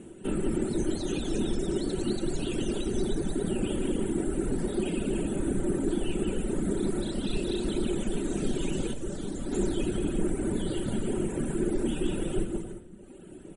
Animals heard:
Chestnut-sided Warbler, Indigo Bunting, Mourning Warbler, Ovenbird, Red-eyed Vireo